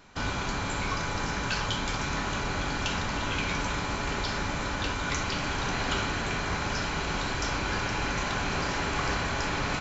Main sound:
pump